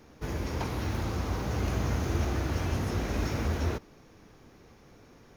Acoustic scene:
street